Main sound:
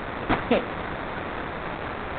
cough